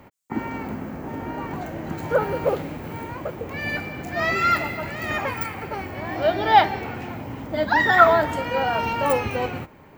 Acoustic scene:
residential area